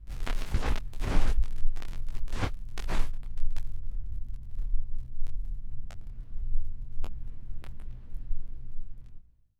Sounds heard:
crackle